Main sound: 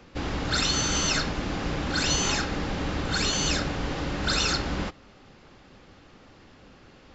slide rail